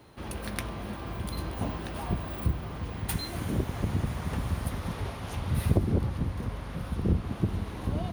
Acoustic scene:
street